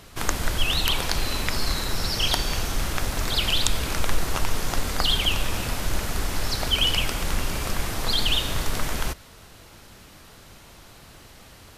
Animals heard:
Black-throated Blue Warbler, Black-throated Green Warbler, Red-eyed Vireo